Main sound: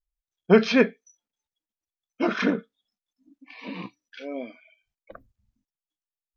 sneeze